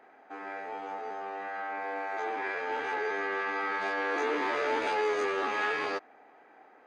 tk 11 mic scrape 3 amp 2
A heavily processed sound of a mic scraping on guitar strings.
electronic, guitar, music, processed